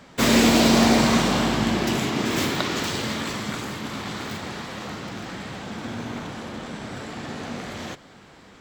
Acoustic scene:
street